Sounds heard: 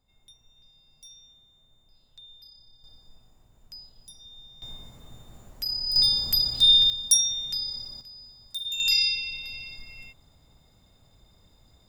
chime, bell